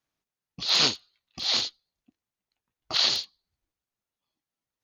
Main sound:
sniff